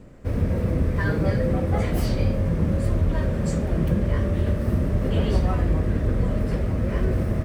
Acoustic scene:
subway